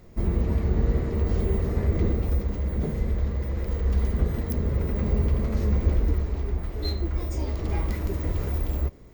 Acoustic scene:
bus